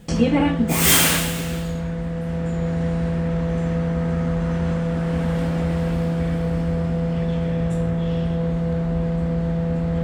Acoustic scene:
bus